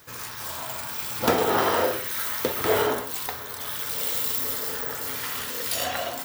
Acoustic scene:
restroom